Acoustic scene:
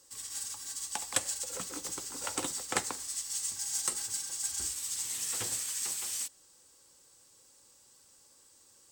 kitchen